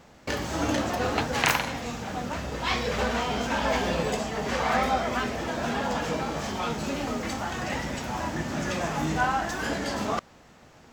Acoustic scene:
crowded indoor